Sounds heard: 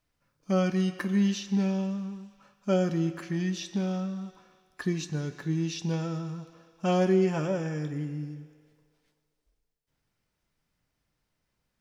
singing, human voice